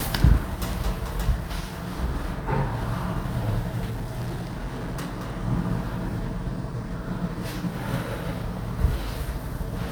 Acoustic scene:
elevator